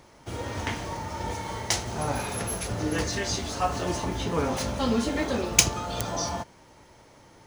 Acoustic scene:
elevator